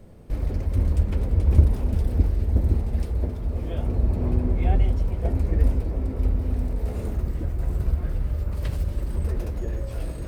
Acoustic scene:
bus